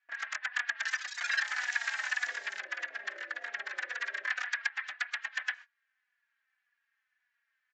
the result of some heavy duty processing in Adobe Audition and Native Instruments Reaktor
loop, industrial, electronic, percussion, noise, dark, sound-design, rhythmic, 2-bars